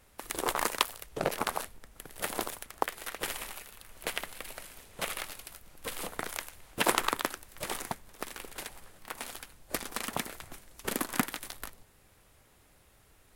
Walking on Crunchy Ice (01/30/2014)
A huge ice storm moves in to the back woods of North Carolina on 01/30/2014. First it snowed...and then it sleeted. When all that sleet froze on the surface of the snow, walking in this winter-wonderland produced an amazing sound. So, I put on my boots, grabbed my ZoomH4N and set out to record the magic!
This would be very useful as Foley FX for walking in any frozen environment. I walked on various surfaces and depths of ice and snow throughout. I tried to leave enough space between steps so that the sounds do not overlap so that they can be cut for editing purposes.